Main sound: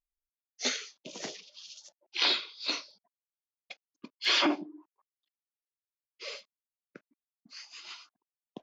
sniff